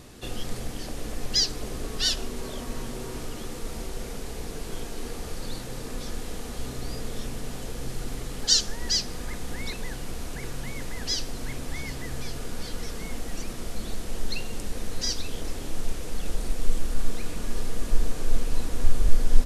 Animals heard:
California Quail, Hawaii Amakihi